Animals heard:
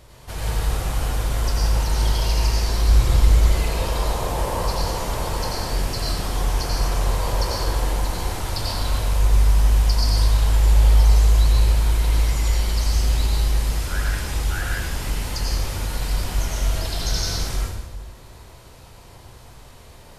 Mariqua Sunbird